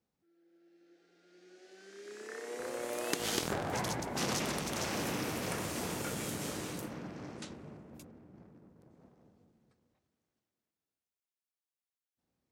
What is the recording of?
Explosion of a Power Central